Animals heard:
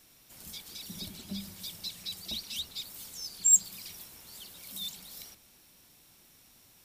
Scarlet-chested Sunbird